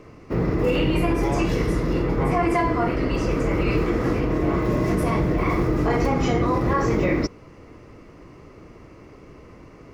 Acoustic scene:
subway